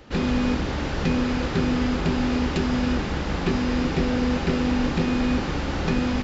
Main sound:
slide rail